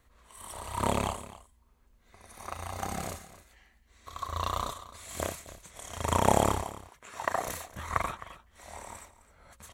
Velociraptor Snarls
velociraptor, snarl